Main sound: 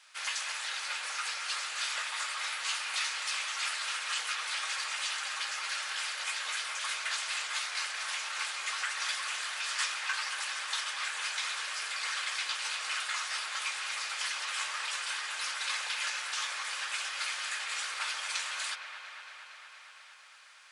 washing machine